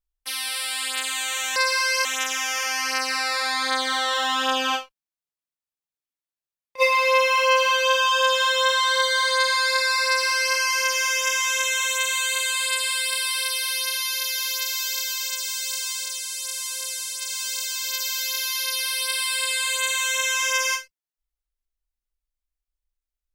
EVOLUTION EVS-1 PATCH 039
Preset sound from the Evolution EVS-1 synthesizer, a peculiar and rather unique instrument which employed both FM and subtractive synthesis. This harsh sweeping sound is a multisample at different octaves.